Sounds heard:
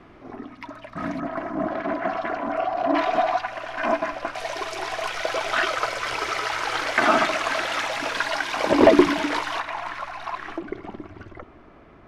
toilet flush, domestic sounds and home sounds